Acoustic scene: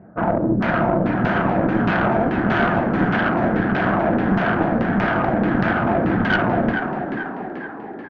park